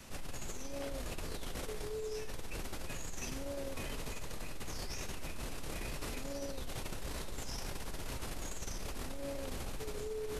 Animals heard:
White-tipped Dove, unidentified bird